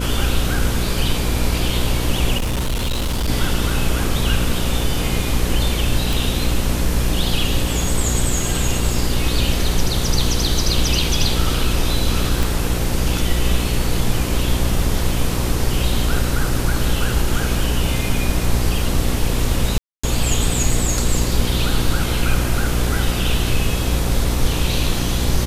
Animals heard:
American Crow, Black-and-white Warbler, Eastern Wood pewee, Red-eyed Vireo, Wood Thrush